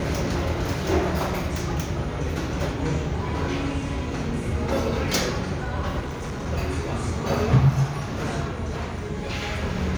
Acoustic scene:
restaurant